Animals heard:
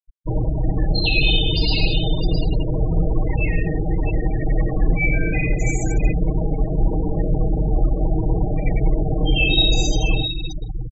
Wood Thrush